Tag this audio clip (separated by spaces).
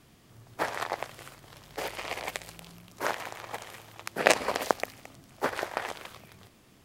going gravel grit Steps stones walk walking